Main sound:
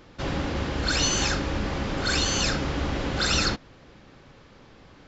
slide rail